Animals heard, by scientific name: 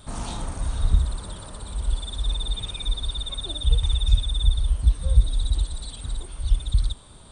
Teleogryllus commodus